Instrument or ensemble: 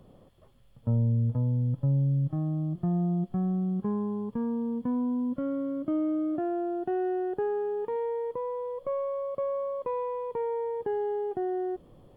electric guitar